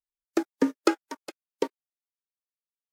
JV bongo loops for ya 1!
Recorded with various dynamic mic (mostly 421 and sm58 with no head basket)
bongo, congatronics, Unorthodox, loops, samples, tribal